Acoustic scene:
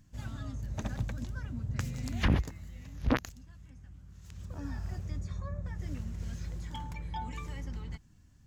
car